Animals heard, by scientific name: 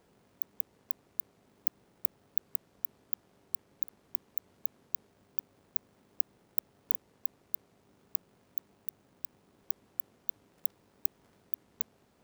Cyrtaspis scutata